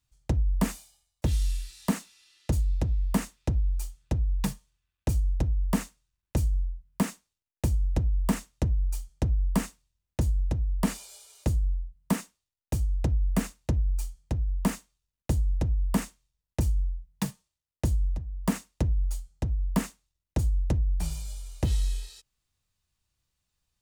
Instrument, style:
drum kit, rock